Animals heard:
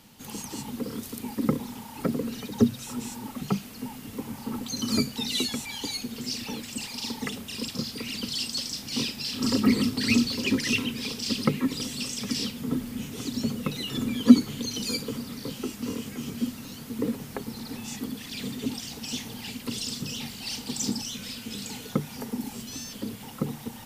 Gray-backed Camaroptera, White-browed Sparrow-Weaver, White-headed Buffalo-Weaver